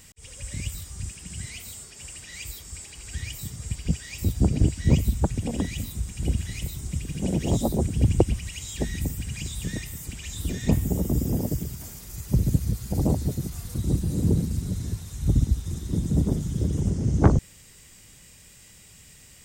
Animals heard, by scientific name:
Meimuna opalifera